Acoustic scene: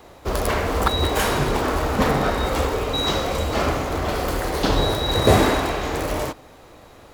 subway station